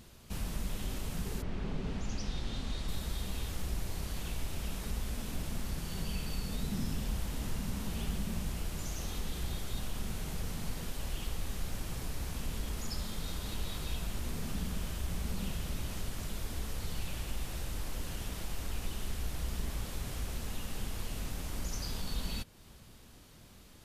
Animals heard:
Black-capped Chickadee, Black-throated Green Warbler, Red-eyed Vireo